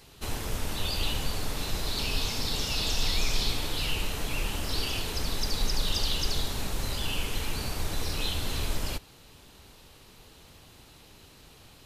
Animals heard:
Eastern Wood pewee, Ovenbird, Red-eyed Vireo, Scarlet Tanager